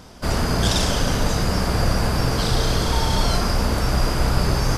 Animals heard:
Boat-billed Flycatcher